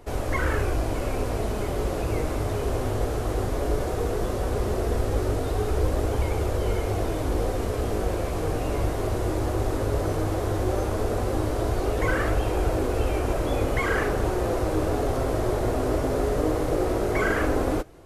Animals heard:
Red-bellied Woodpecker